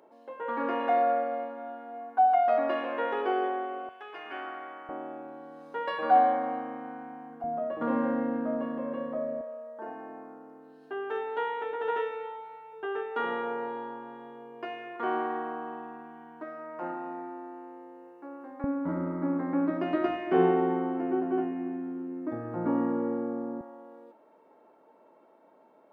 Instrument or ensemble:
solo piano